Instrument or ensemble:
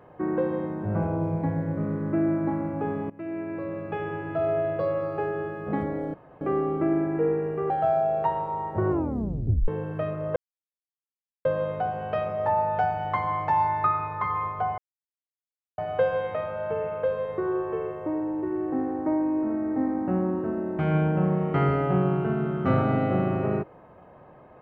solo piano